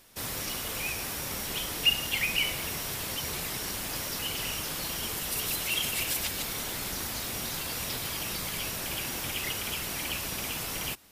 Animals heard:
Common Bulbul